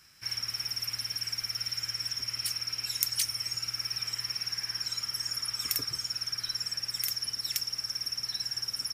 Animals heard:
Red-cheeked Cordonbleu, White Helmetshrike